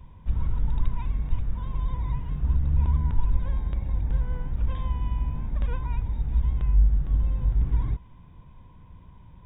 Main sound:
mosquito